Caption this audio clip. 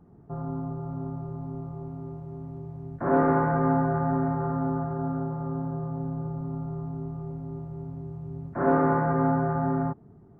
Creepy church bell
The sound of a church bell tolling in a church in Germany, recorded summer 2012.
Church-bell, Deep, Germany